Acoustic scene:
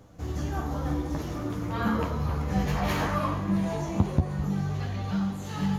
cafe